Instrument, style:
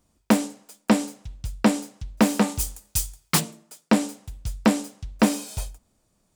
drum kit, funk